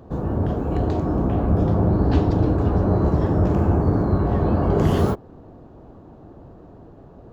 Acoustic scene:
residential area